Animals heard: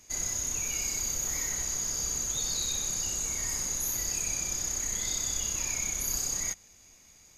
Hauxwell's Thrush, Piratic Flycatcher